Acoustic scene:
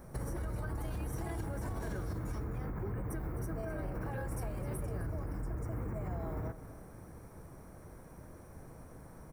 car